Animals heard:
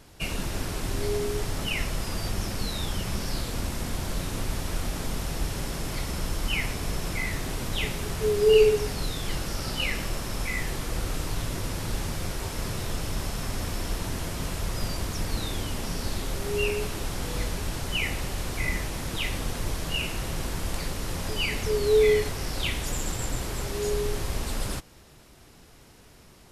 Rufous-collared Sparrow, Streaked Saltator, White-tipped Dove